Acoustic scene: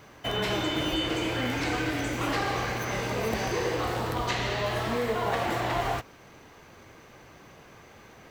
subway station